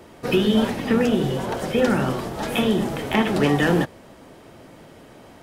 dmv - 'now serving'
Waiting in line at the Department of Motor Vehicles endlessly waiting for my number to be called. Recorded on Zoom H1
NOTE: All of my sounds can be used for whatever purpose you want. It if makes you a millionaire, that's great!
waiting, department, motor, dmv, vehicles, que, new, york, city, line, brooklyn